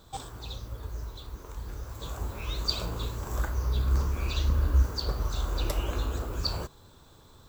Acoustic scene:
park